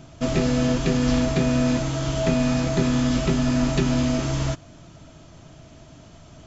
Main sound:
slide rail